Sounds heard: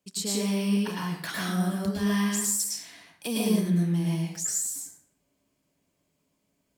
female speech and woman speaking, speech, human voice